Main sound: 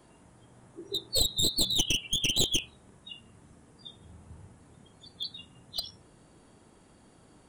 bird chirp